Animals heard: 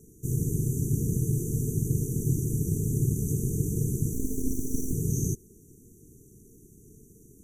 Black-throated Green Warbler